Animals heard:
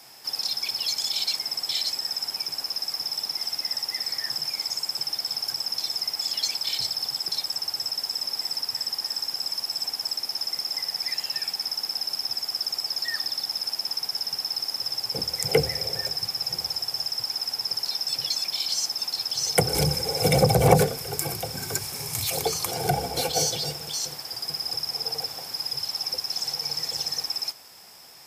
Fork-tailed Drongo